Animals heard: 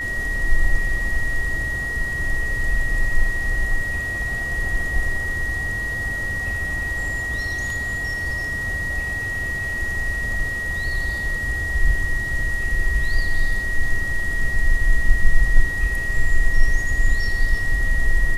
Brown Creeper, Eastern Phoebe